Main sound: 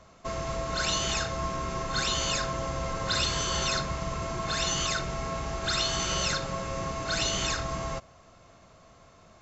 slide rail